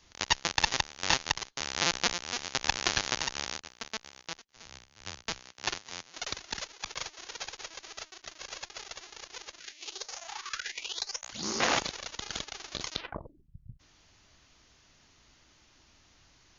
big bug bent
circuit, bug, bending